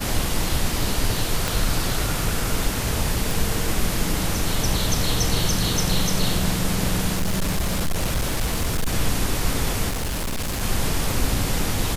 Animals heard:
Ovenbird